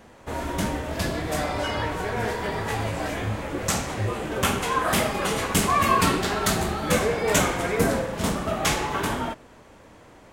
SimSon SanMiguel2017 014
Indoor market (mercato) in San Miguel del Allende, Mexico. Near a butcher's counter - he is hammering meat.
Market, Mexico